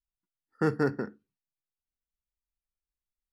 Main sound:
laughter